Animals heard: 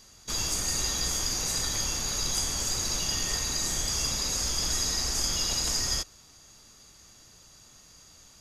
Little Tinamou